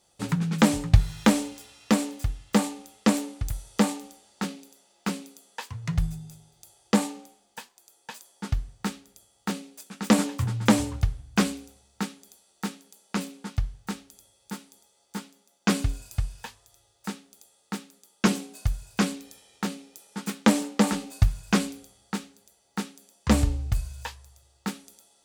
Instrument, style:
drum kit, rock